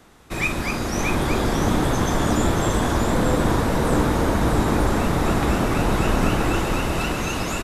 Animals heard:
Roadside Hawk, Steely-vented Hummingbird